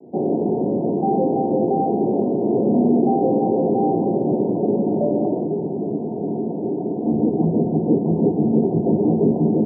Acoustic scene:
car